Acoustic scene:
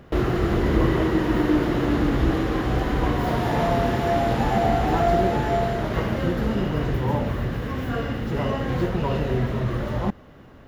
subway station